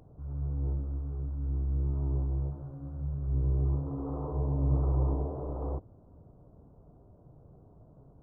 Result of using effects on a gong sample.